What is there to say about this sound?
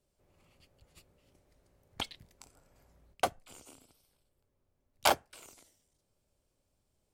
Ketchup bottle open and close and squeeze
Recorded with a Oktava MK-012, close of the bottle and a bit of constant noise (computer) behind.
Just a cut at 60 Hz. Enjoy your slippery mixes.
camping, mayonnaise, plastic, fries, sauce, picnic